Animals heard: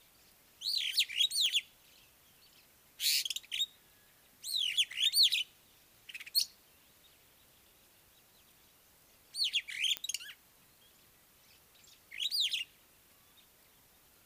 Superb Starling